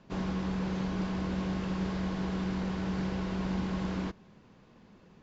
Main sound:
pump